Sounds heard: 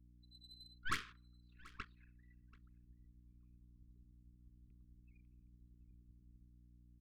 bird, wild animals, animal